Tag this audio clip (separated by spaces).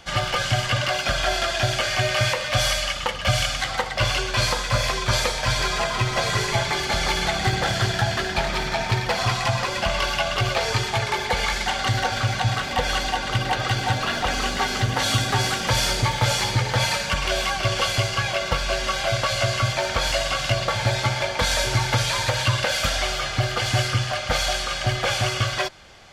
Java Rajiwali drums Busking jaya pendopo xylophone Asia field-recording contemporary Jogja kendang sekaa karawitan street-performance Yogyakarta kebyar swara hit percussion